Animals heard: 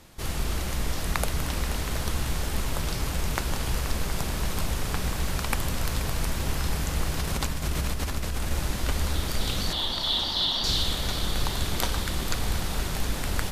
Ovenbird